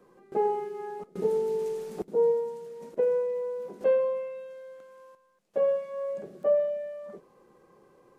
Piano sounds - individual keys as named